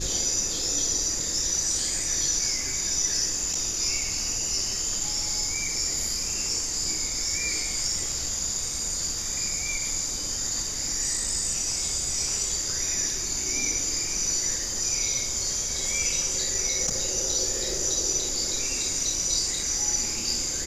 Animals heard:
Buff-throated Woodcreeper, Hauxwell's Thrush, Screaming Piha, Spot-winged Antshrike